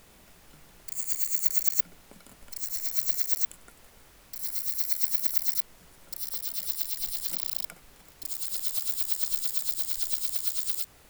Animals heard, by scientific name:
Parnassiana coracis